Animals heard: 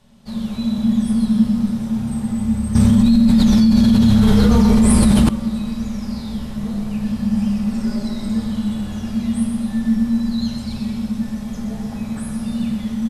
Rufous-collared Sparrow